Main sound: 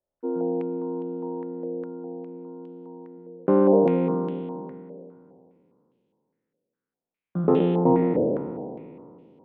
piano